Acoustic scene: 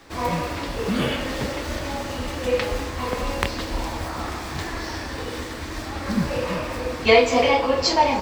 subway station